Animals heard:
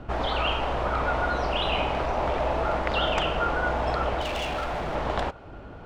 American Crow, Red-eyed Vireo